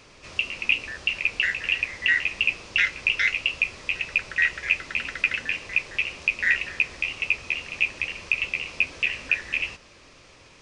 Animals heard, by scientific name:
Boana bischoffi, Leptodactylus latrans, Sphaenorhynchus surdus